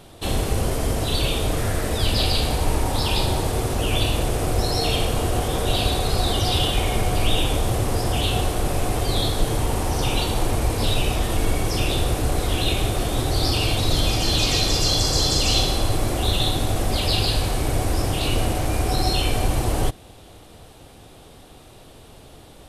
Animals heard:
Ovenbird, Red-eyed Vireo, Veery